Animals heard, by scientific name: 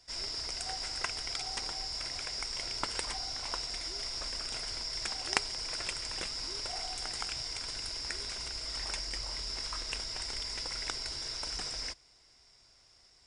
Dendropsophus cruzi